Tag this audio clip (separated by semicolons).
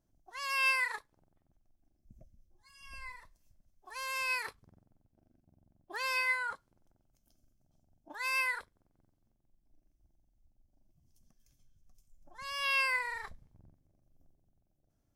kitten; many; meows; various